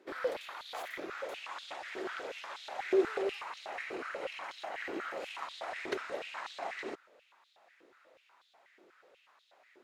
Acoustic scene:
park